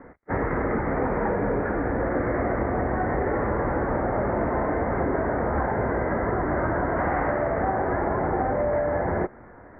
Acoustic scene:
crowded indoor